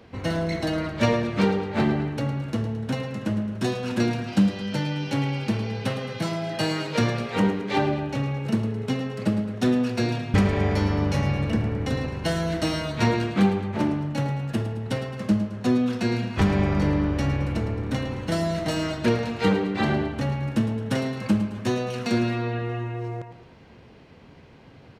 Spooky music
Music I made in GarageBand for something called Victors Crypt. The original idea was this melody I made on acoustic guitar. Then I addded strings to make it more spooky and a bass-note along with a piano-chord to make it sound more powerful. Hope you like it
Instrumental, Crime, Creepy, Monster, Strigs, Scary, Violins, Sci-Fi, UFO, Atmosphere, Alien, Mystic, guitar, Space, Effect, Spooky, Acoustic, Murder, Fiction, Frightening, Intro, Ghost, Strange, Mystery, Amient, Free, Piano, Spacecraft, Scifi, Outro